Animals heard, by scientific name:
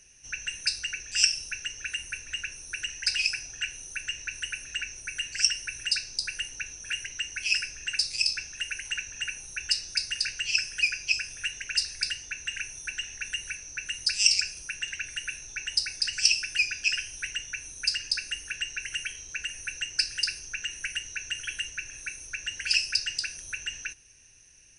Dendropsophus minutus, Dendropsophus nanus, Leptodactylus podicipinus